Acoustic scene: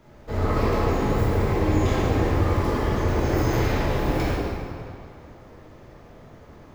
subway station